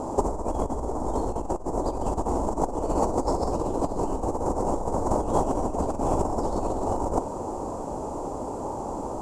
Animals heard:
Eastern Wood pewee, Red-eyed Vireo, Winter Wren